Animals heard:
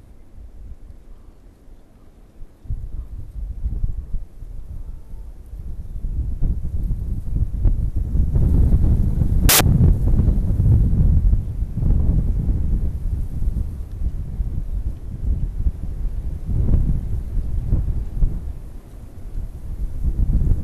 Canada Goose